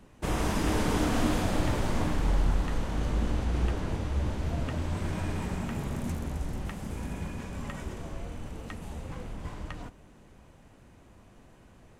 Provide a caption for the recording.
Recording of the audible traffic lights to help blind people in Amsterdam. M-Audio Microtrack with it's own mic.
amsterdam, blind, city, field-recording, traffic, traffic-lights